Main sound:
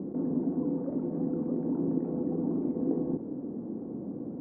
pump